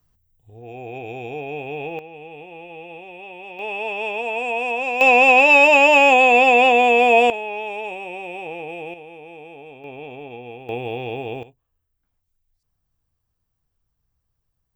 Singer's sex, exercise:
male, scales